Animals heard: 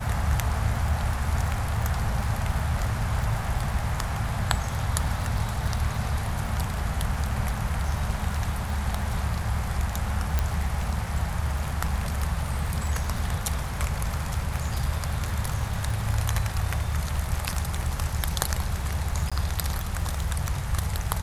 Black-capped Chickadee